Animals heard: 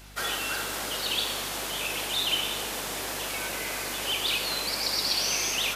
American Crow, Black-throated Blue Warbler, Red-eyed Vireo, Wood Thrush